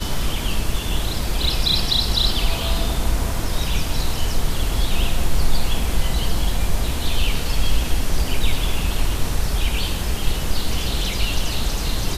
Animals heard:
Chestnut-sided Warbler, Mourning Warbler, Ovenbird, Red-eyed Vireo